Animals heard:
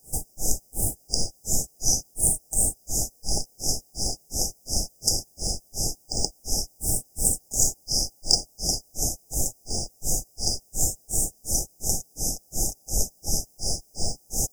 Blackburnian Warbler, Hermit Thrush, Northern Parula, Ovenbird, Red-eyed Vireo